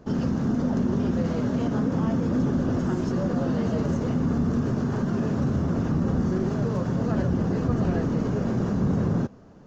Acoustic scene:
subway